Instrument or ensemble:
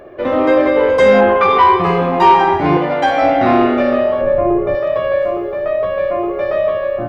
solo piano